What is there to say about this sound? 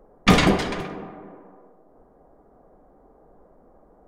Used as a sound effect for trying to open a bolted down ventilation shaft.
shake, slam, impact, metal, rustle, locked, duct, reverb